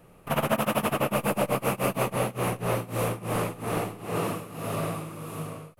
Sweep down - mod. 2
sweeper down sound heavy processed and layered
source file:
digital, experimental, freaky, fx, glitch, lo-fi, loud, noise, sound-design, sound-effect, strange, weird